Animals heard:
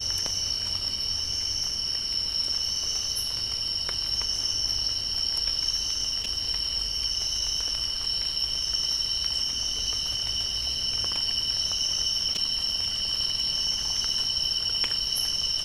White-eared Ground-Sparrow